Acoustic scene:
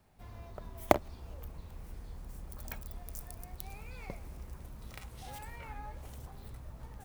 park